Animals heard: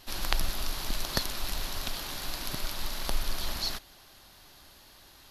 Hawaii Amakihi